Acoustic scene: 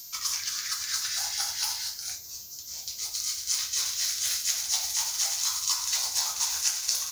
restroom